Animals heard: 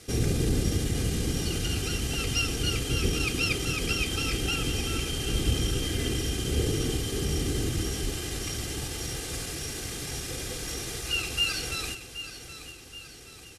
Brown Jay